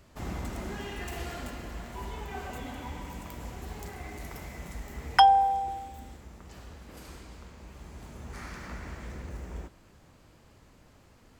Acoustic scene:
subway station